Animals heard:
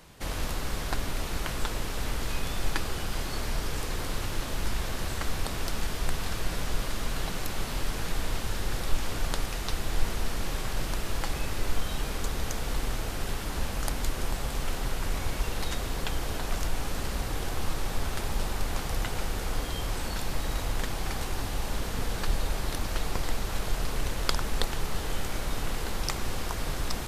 Hermit Thrush, Ovenbird